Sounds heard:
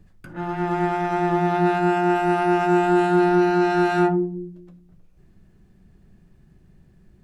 bowed string instrument, musical instrument, music